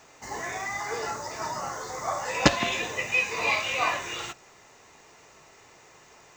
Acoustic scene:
restaurant